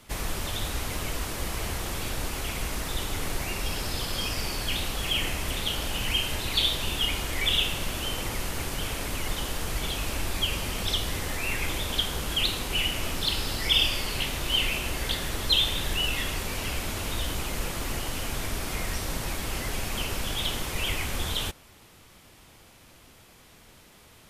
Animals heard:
American Robin